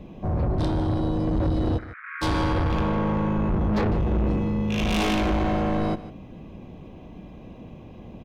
Ebow drone multi
Three different sounds I have recorded, played together in a software sampelplayer. Sounds recorded with ZOOM H1.
atmosphere, dark, deep, drone, ebow, effect, electro, electronic, experimental, field-recording, fx, multi-sampled, noise, pad, sound-design, sound-effect, soundscape, space